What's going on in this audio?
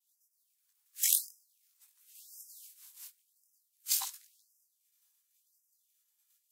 Dragon Wing Flap
A dragon (or large flying bird) wing flap.